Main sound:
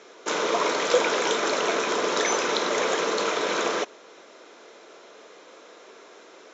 pump